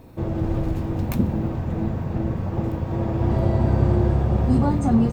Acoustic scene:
bus